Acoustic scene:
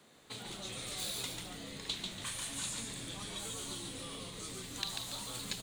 crowded indoor